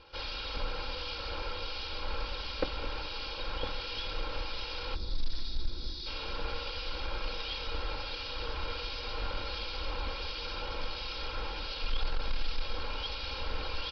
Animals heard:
House Finch